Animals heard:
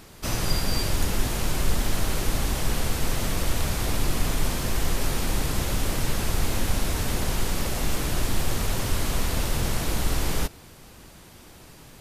Black-throated Green Warbler